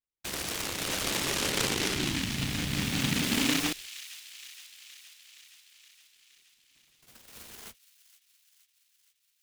03 barreau bunker space echo reverse
strange sound design. Second step of processing of the bunker bar sample in Ableton. reversed the previous sample and maybe (but I don't think so) added some effects.